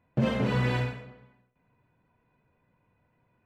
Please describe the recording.
Stereotypical drama sounds. THE classic two are Dramatic_1 and Dramatic_2 in this series.
dramatic, film, cinema, orchestral, movie, suspense, cinematic, tension, drama